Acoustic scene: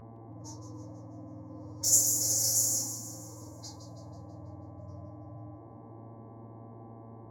restroom